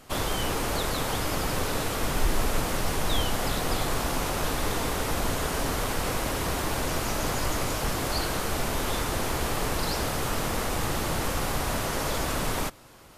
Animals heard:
Dusky Flycatcher, Fox Sparrow